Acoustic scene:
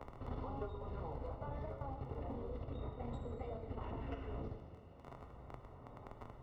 bus